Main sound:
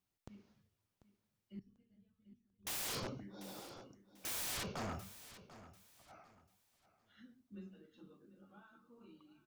cough